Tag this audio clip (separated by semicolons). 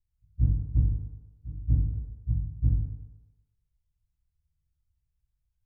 bass; moog; synth